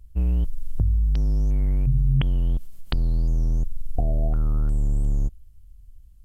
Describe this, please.
SH-5-260 088bpm
Sample and Hold + VCF and manual filter sweeps
analog, filter, hold, roland, sample, sh-5, synthesizer, vcf